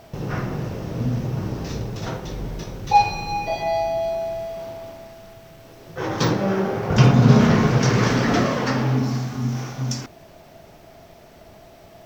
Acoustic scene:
elevator